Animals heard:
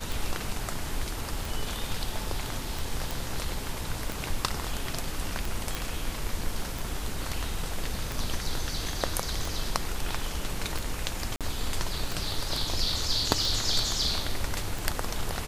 Ovenbird, Red-eyed Vireo, Wood Thrush